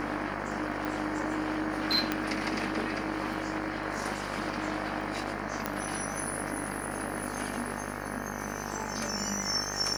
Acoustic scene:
bus